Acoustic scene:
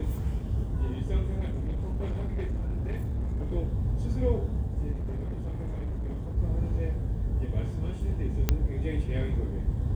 crowded indoor